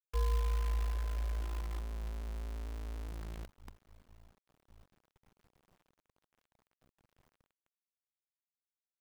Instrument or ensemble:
vibraphone